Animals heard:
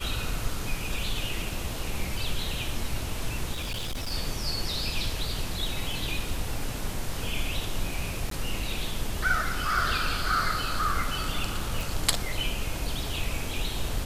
American Crow, American Robin, Louisiana Waterthrush, Pine Warbler, Red-eyed Vireo